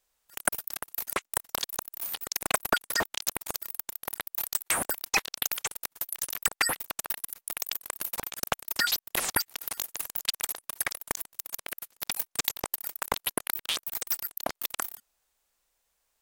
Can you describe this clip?
Cybernetic insects get hurt by the stylus of a record player from outer space. Sample generated via computer synthesis.